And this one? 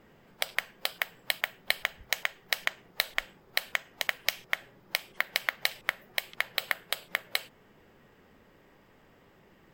Pressing the Button of a Mosquito Killer Racquet
Sound of pressing the push button switch of a mosquito racquet. Recorded using Xiaomi 11 Lite NE. Removed noise in Audacity.
Recorded by Joseph
button, click, item, mosquito-bat, press, push, racquet, short, switch, tech